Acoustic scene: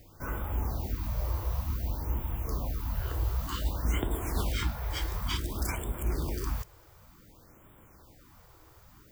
park